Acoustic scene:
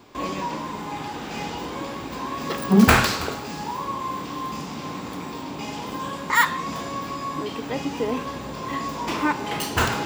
restaurant